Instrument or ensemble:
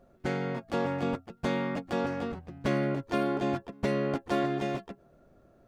acoustic guitar